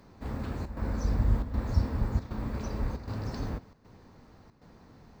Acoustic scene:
residential area